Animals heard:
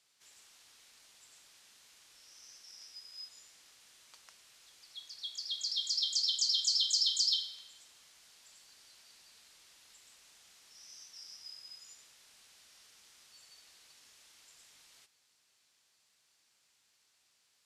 Black-throated Green Warbler, Ovenbird, Yellow-rumped Warbler